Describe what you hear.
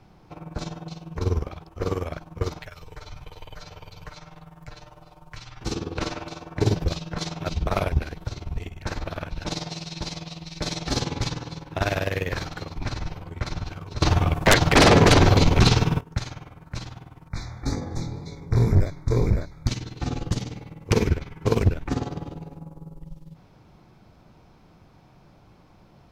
Mohawk singing and dancing about the big wolf hunting,